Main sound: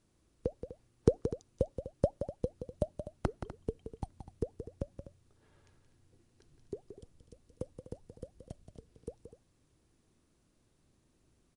drip